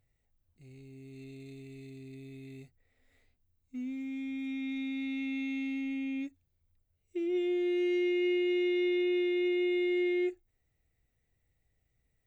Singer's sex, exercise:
male, long tones